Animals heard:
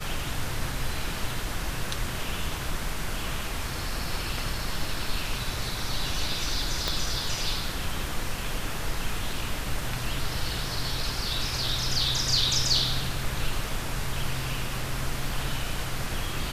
Ovenbird, Pine Warbler, Red-eyed Vireo